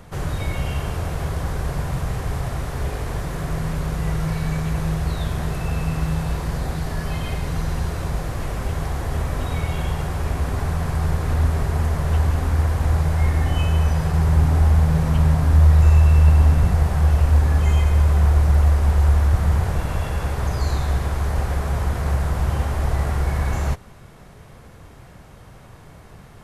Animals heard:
Red-winged Blackbird, Wood Thrush